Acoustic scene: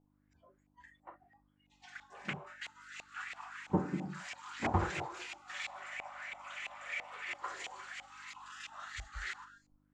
kitchen